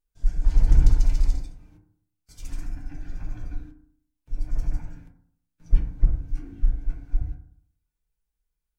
dh flutter collection
I took a plastic ruler and went crazy with it in front of my microphone.